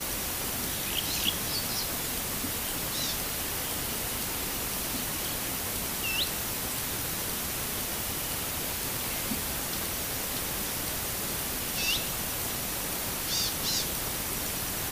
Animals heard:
Eastern Violet-backed Sunbird, Red-backed Scrub-Robin